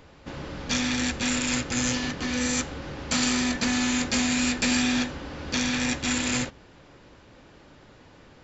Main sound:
slide rail